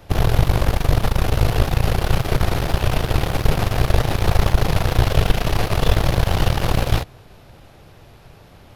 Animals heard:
Scarlet Tanager